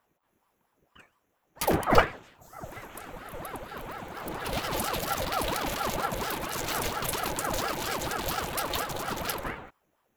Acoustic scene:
restroom